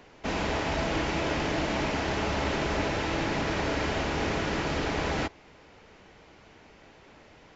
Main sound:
fan